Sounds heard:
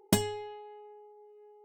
acoustic guitar, guitar, plucked string instrument, musical instrument, music